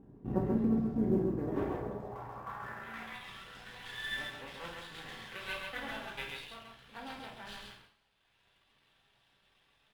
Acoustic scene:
restaurant